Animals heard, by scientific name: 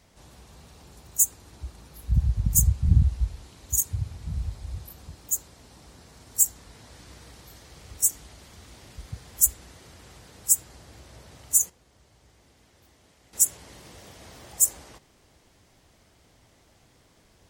Eupholidoptera schmidti